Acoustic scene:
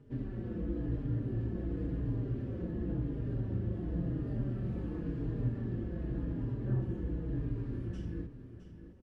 elevator